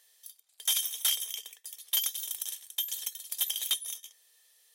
Coins Clinking
Coins and bottle caps being dropped into a glass jar